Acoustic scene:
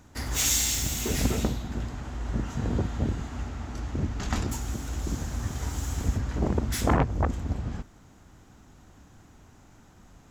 street